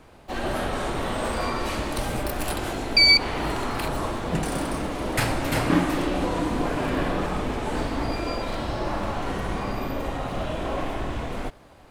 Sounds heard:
alarm